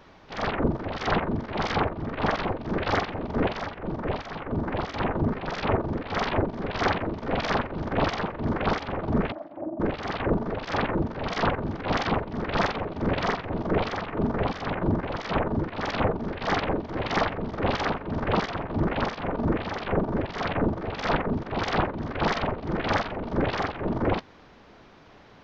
SYnth NoisesAU
Artificially produced clips to be used for whatever you wish. Mix them, chop them, slice 'em and dice 'em!
Artificial, strange, Ambiance, Noise, Synthetic, Machinery, machine, Alien